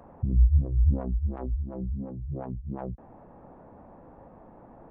174 Sec.Lab Neuro Bubles5proket
Neuro Bass by Sec.Lab
Neuro, dnb, synth, Neurofunk, dark, Bass, Jungle